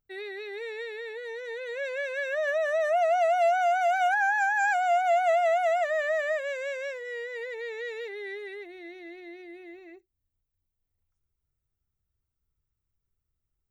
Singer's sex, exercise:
female, scales